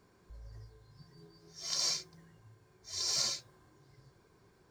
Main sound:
sniff